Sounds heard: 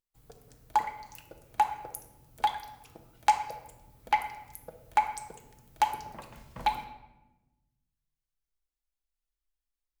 drip, liquid